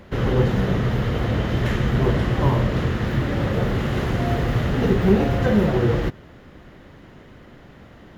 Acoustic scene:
subway station